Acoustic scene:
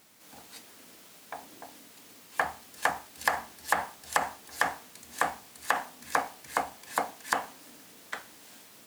kitchen